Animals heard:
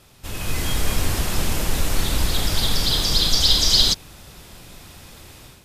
Hermit Thrush, Ovenbird